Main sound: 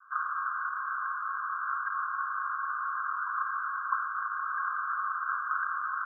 pump